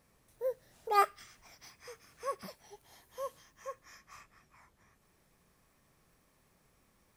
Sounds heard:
speech, human voice